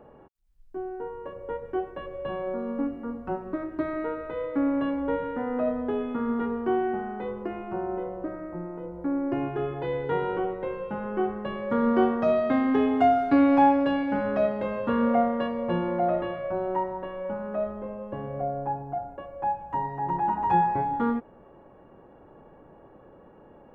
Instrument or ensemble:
solo piano